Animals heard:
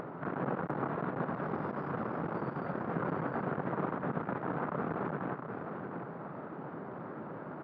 Black-throated Green Warbler, Yellow-rumped Warbler